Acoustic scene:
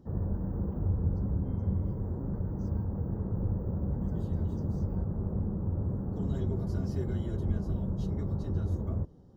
car